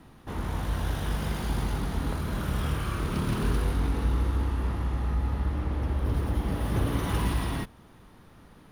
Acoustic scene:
street